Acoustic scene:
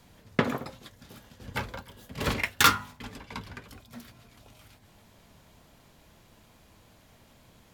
kitchen